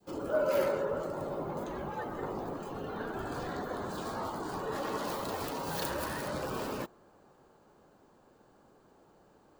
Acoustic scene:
residential area